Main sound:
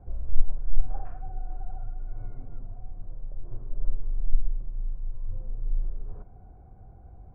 mosquito